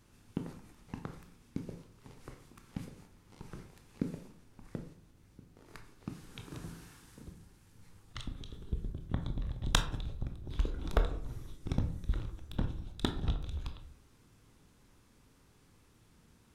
sfx turnschuhe auf parkett 01
Walking on wooden floor with sport shoes
running, steps, walking